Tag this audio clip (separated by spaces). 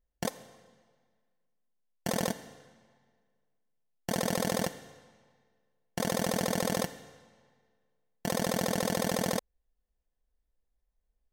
dialogue game nice rpg sound-fx typing